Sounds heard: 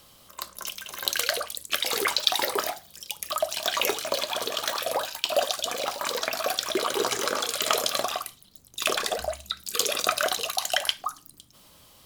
drip, trickle and dribble, bathtub (filling or washing), liquid, pour, domestic sounds and home sounds